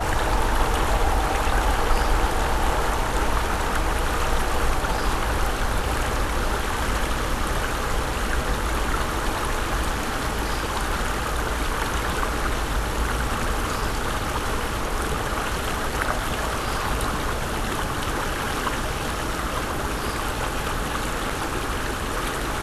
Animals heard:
American Woodcock